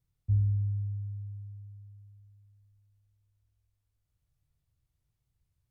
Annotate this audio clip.
Frame drum oneshot RAW 03
Recording of a simple frame drum I had lying around.
Captured using a Rode NT5 microphone and a Zoom H5 recorder.
Edited in Cubase 6.5
Some of the samples turned out pretty noisy, sorry for that.
simple, oneshot, percussion, hit, drum-sample, raw, low, drumhit, world, sample, frame-drum, deep